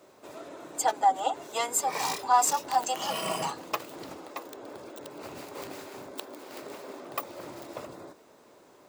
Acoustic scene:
car